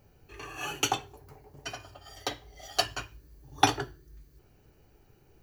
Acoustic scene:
kitchen